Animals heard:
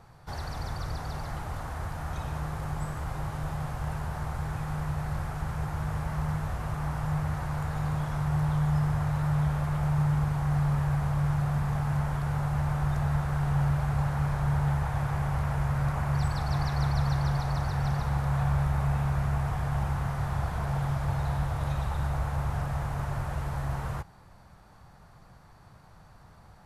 Swamp Sparrow